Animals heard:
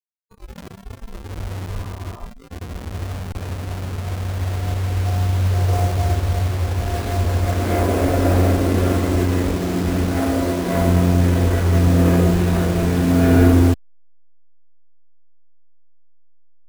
Black-capped Chickadee, Gray Catbird